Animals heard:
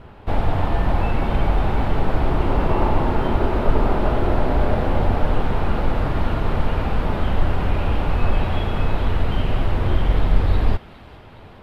Hermit Thrush, Ovenbird, Scarlet Tanager